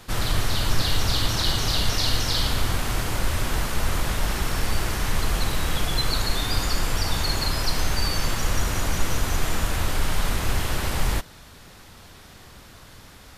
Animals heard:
Ovenbird, Winter Wren